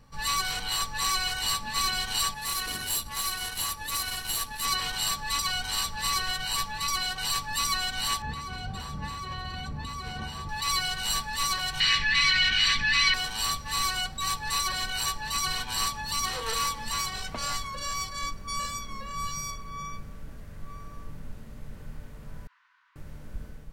Old plastic ventilator squeaking in a window
An old plastic ventilator ist being opened and closed. You hear the blades spinning from the incoming air.
Recorded in Genoa, Italy.
vent, recording, weird, ventilator, fieldrecording, field-recording, air-conditioning, blowing, noise, conditioning, ventilation, squeeking, squeaking, field, blow, air, fan, wind